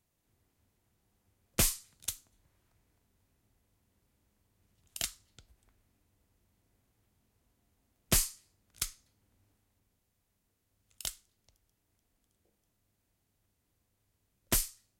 Revolveri, tyhjä, laukaus / Empty gun, revolver, shots, cocking, striker, interior
Tyhjä ase, revolveri, viritys ja laukaus, useita. Sisä.
Paikka/Place: Suomi / Finland / Rajamäki
Aika/Date: 08.12.1984
Ase, Liipaisin, Finnish-Broadcasting-Company, Suomi, Revolver, Yle, Yleisradio, Tehosteet, Empty-gun, Finland, Viritys, Soundfx, Gun, Revolveri, Iskuri, Pistooli